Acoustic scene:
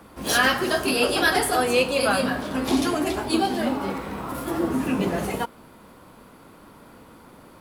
cafe